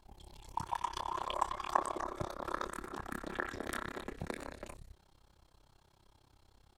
kettle pour into cup 001
Boiling water being poured into a mug.